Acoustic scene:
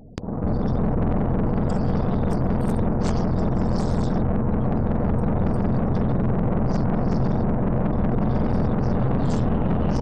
car